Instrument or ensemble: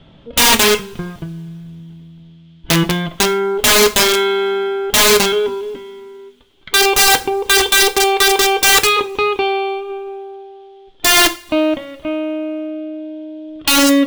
acoustic guitar